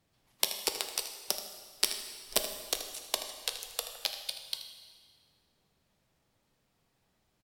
pigeon footsteps on parquet floor
Footsteps of a pigeon walking on a parquet floor.
Recording device: Pixel 4 XL
footsteps, walking, step, steps, hardwood, bird, walk, parquet, noise, floor, wood, feet, pigeon